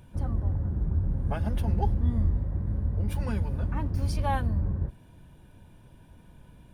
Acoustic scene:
car